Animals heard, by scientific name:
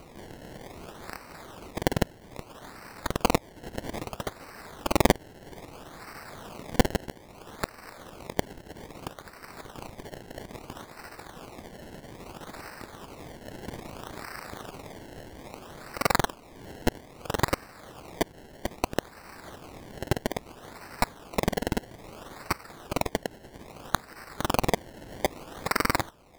Ancistrura nigrovittata